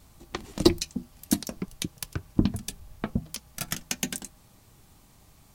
Papel de aluminio arrugado 01
Moving a wrinkled sheet of aluminium paper. // Moviendo una hoja de papel de aluminio arrugado.
aluminium, metalic, aluminium-film, noise